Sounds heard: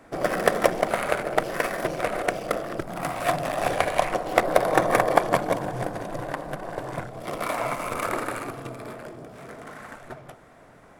skateboard, vehicle